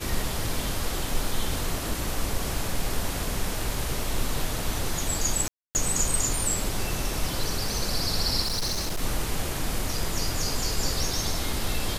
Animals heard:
Black-throated Blue Warbler, Blackburnian Warbler, Nashville Warbler, Ovenbird, Pine Warbler